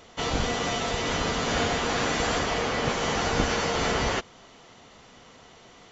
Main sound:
fan